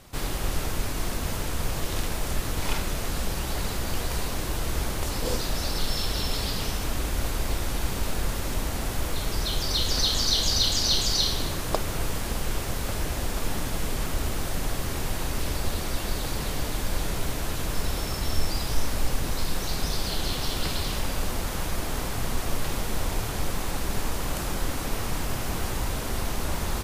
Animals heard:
Black-throated Green Warbler, Common Yellowthroat, Magnolia Warbler, Northern Waterthrush, Ovenbird